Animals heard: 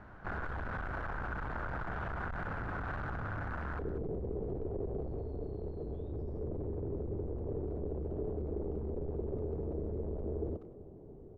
Black-throated Green Warbler, Red-eyed Vireo